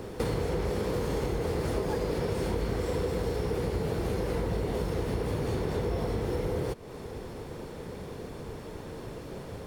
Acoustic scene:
subway